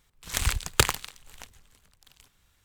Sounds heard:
crackle